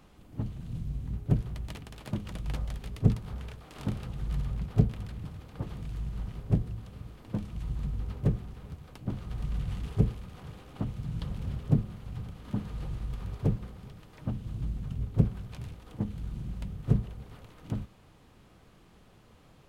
Windscreen Wipers in the Rain Loop (2)
Fully Loopable! Rain and wind with wipers on a medium speed recorded inside a car.
For the record, the car is a Hyundai Getz hatchback.
The audio is in stereo.